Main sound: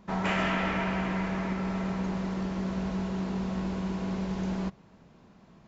pump